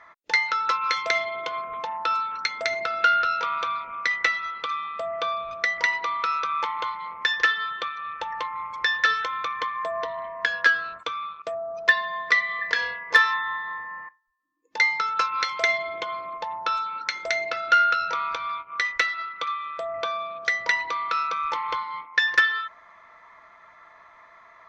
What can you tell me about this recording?
An old music box playing 3 times.
Antique, Bell, Bells, Box, Dial, Music, Ring